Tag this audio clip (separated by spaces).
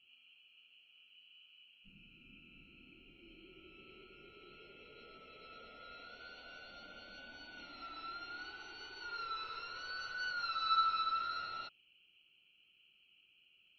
horror insects swarm creature thriller free creepy shining soundtrack monster